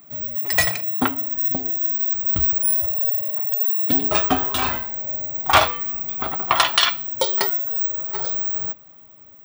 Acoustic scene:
kitchen